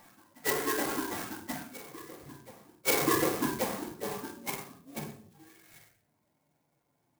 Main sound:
cough